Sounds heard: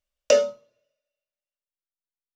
cowbell, bell